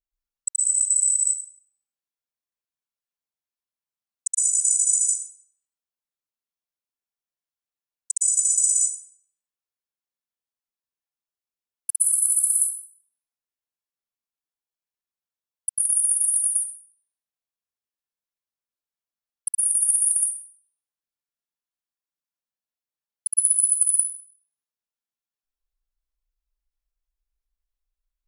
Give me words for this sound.
UI sounds pt1
A sound inspired from some technological/science fictional UI interface.
Sounds are created using SuperCollider programming language and FM technique.